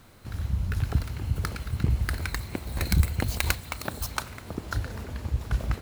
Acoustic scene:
residential area